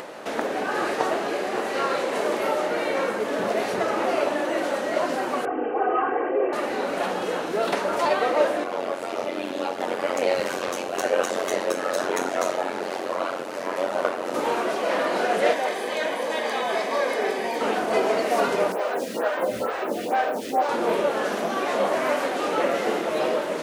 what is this
Traditional Farmers market in middle fall season in small town in meat section